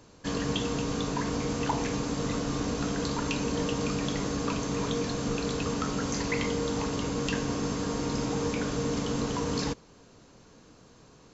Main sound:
pump